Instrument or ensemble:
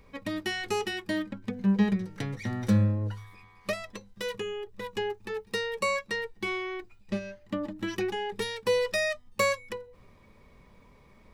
acoustic guitar